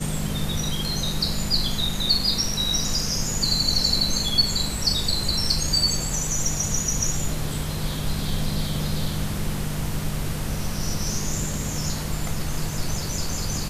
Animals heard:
Blackburnian Warbler, Golden-crowned Kinglet, Northern Parula, Ovenbird, Winter Wren